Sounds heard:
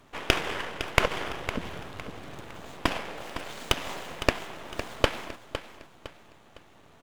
gunshot and gunfire, explosion